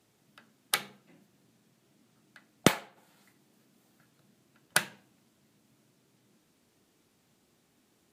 Lightswitch On Off
Turning a light switch on and off.
flip, light, switch, switched, switches, switching, turned, turns